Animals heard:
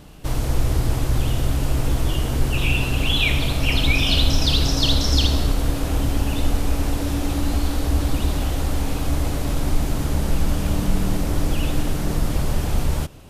Ovenbird, Red-eyed Vireo, Scarlet Tanager